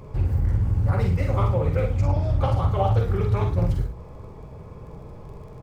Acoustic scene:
car